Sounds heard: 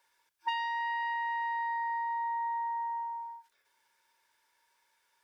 wind instrument and woodwind instrument, musical instrument, music